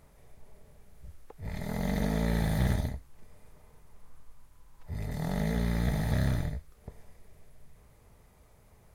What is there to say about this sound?
Schnarchen - Mann
real snoring of a man